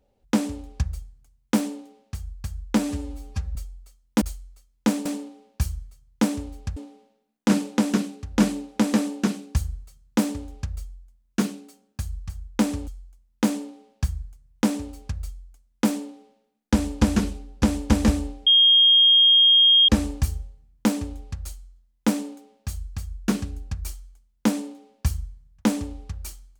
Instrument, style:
drum kit, funk